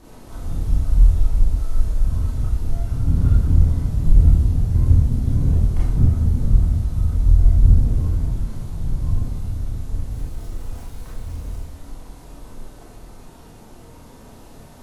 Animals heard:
Canada Goose